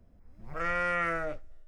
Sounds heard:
livestock and farm animals and working animals, animal